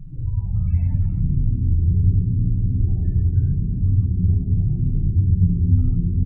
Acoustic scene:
car